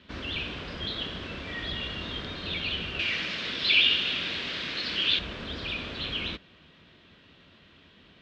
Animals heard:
Red-eyed Vireo, Veery, Wood Thrush